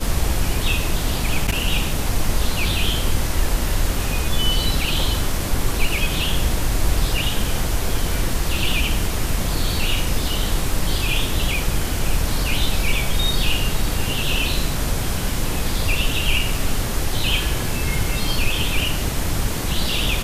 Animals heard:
Hermit Thrush, Red-eyed Vireo